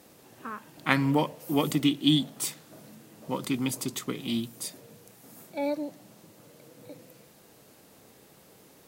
MySounds GWAEtoy Pool
recording, field, TCR